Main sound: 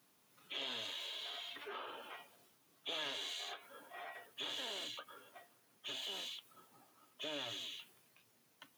sniff